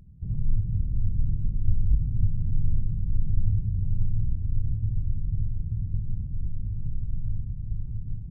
Kettle Boiling Contact Mic Recording 1 (Geofon)
Recording of a kettle boiling. Recorded with a LOM Geofon contact microphone into a Sony PCM-A10.
kitchen, ambience